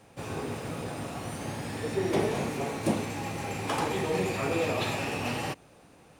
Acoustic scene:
cafe